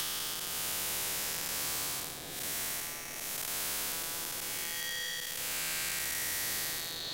DEF - Bleilop
Synthetic "digital zipper"-type sound. Movement across the stereo field. Loops well with the distortion occurring on the beat.
digital, distortion, error, industrial